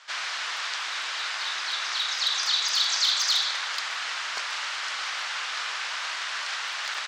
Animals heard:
Ovenbird